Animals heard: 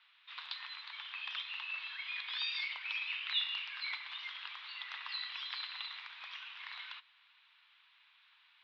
Apapane, Hawaii Amakihi, Red-billed Leiothrix